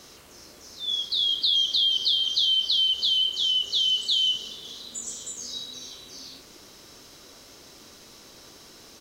20080510 1117 Phylloscopus sibilatrix
This a recording of a Wood warbler (FR : Pouillot siffleur) (Phylloscopus sibilatrix) in a french forest (Forêt du Pinail in Vouneuil-sur-Vienne (Vienne, 86, France). Recorded with a parabolic microphone (Telinga) associated with the Olympus ls10 recorder. The file has been treated to increase the sound level and reduce the noise (very little).
phylloscopus, birdsong, forest, birdsongs, pylloscopus-sibilatrix, wood-warbler, warbler, birds